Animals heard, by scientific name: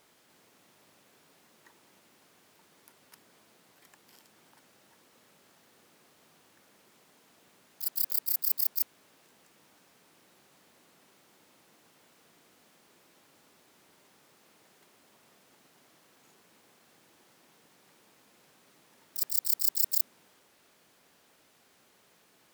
Modestana ebneri